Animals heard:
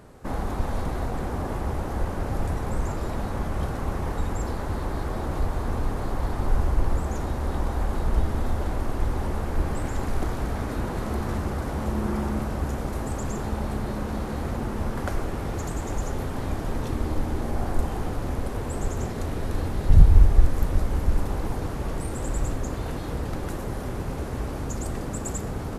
Black-capped Chickadee